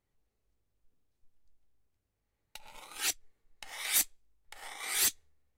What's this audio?
Sharpening a knife 2. Recorded with Behringer C4 and Focusrite Scarlett 2i2.
sharpening, blade, sharpen, steel, metal, sound, knife